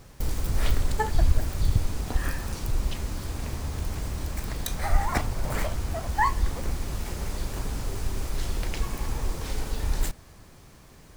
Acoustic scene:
park